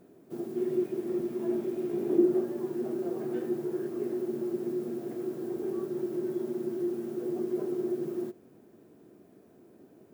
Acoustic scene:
subway